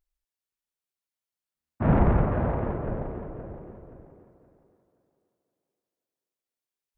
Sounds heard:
thunder, thunderstorm